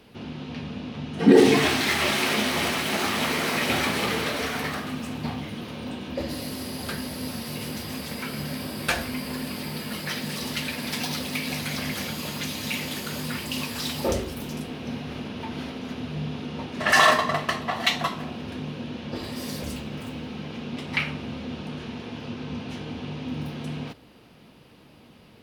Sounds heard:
running water, toilet flushing